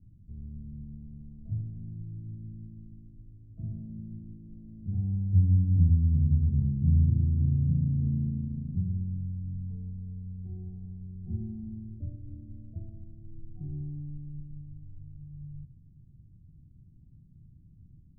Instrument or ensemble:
solo piano